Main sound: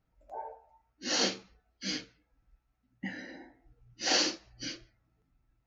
sniff